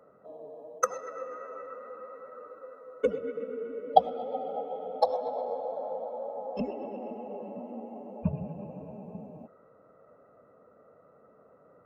Synthetic Cave Drips
Sounds like being in a cave on some other planet. It could be used in a single platform game or something? You be the judge! Stay creative!